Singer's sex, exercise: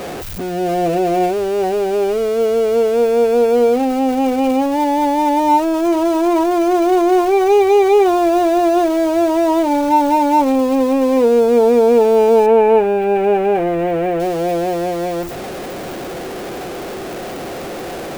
male, scales